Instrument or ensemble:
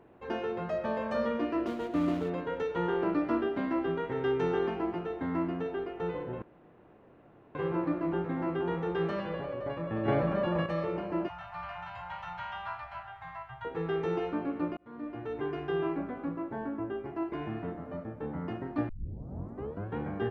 solo piano